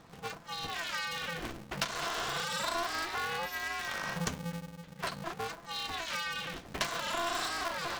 Groaning sound of my basement door